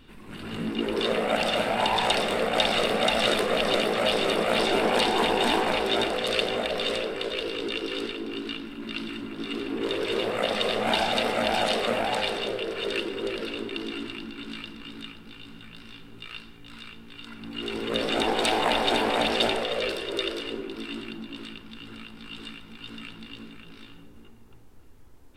A "Wind Wand" from folk instrument company Lark in the Morning (a kind of bullroarer consisting of a kind of mast supporting several large rubber bands which is swung around the head).
air, band, blades, bullroarer, fan, propeller, rotate, rotor, rubber, turbine